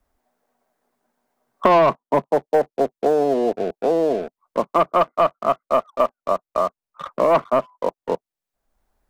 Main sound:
laughter